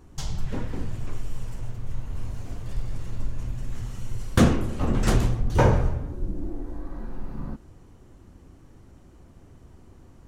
Elevator ascending two floors, no peaking, walla outside of elevator
Elevator ascending two floors. No peaking, but some extraneous walla when the doors open. Recorded at Shelby Hall, The University of Alabama, spring 2009.